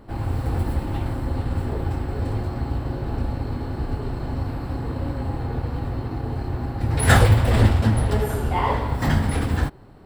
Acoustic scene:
elevator